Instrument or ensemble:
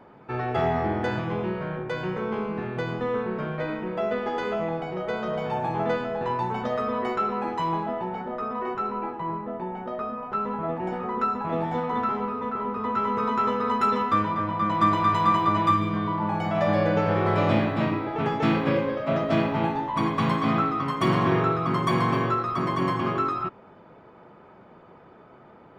solo piano